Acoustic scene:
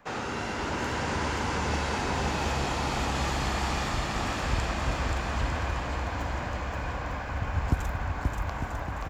street